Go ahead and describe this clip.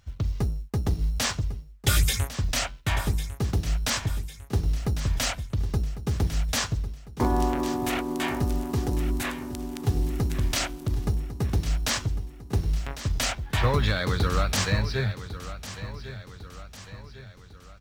Rotten Dancer 90bpm 16 Bars
Beat loop with samples. He has not forgotten his dancing is rotten.
samples, mixes